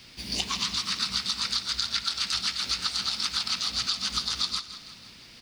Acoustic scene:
restroom